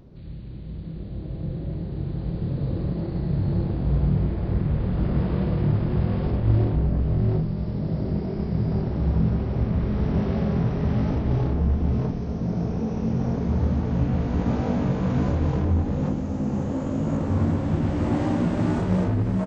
powering up
aliens, computer, engine, laser, motor, noise, ship, spaceship, weird